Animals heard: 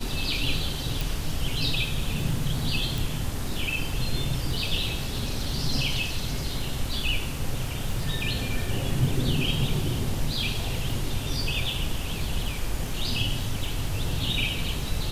Hermit Thrush, Ovenbird, Red-eyed Vireo